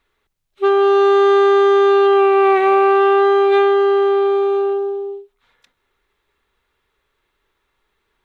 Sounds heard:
wind instrument and woodwind instrument, musical instrument, music